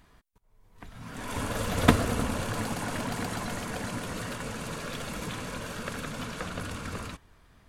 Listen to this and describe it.
Sound of household chores.
chores, CZ, Czech, household, Pansk, Panska